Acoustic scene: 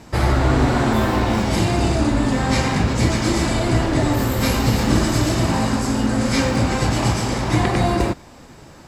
cafe